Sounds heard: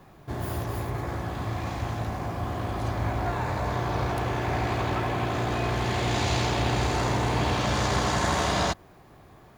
truck, motor vehicle (road), vehicle